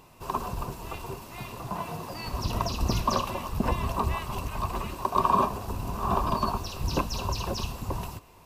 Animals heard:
Cinnamon Bracken-Warbler, Silvery-cheeked Hornbill